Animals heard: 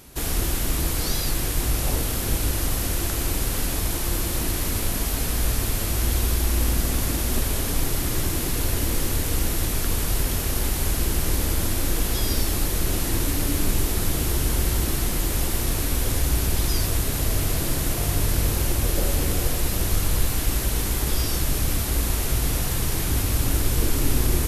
Hawaii Amakihi